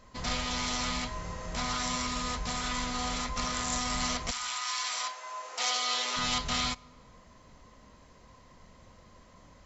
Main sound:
slide rail